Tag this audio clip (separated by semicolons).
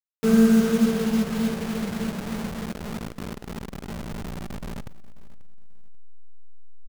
sfx; eerie; scary; voice; sticks; voices; creepy; spooky; death; sound; effects